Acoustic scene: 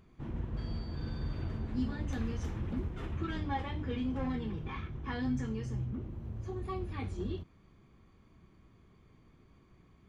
bus